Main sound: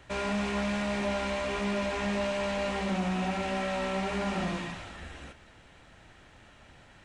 chainsaw